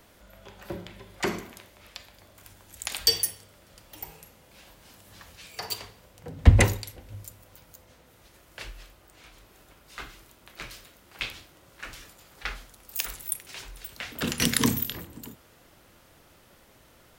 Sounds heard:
door open close, footsteps, keychain, window open close